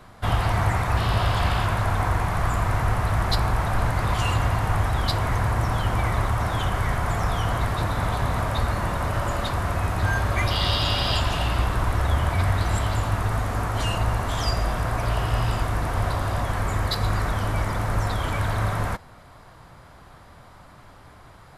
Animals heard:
Common Grackle, Northern Cardinal, Red-winged Blackbird